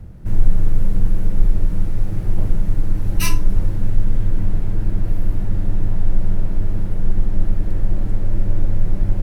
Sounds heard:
alarm